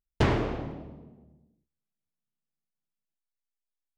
A clean HQ Timpani with nothing special. Not tuned. Have fun!!
No. 21
dry, pauke, percussive, drums, orchestra, timp, percs, timpani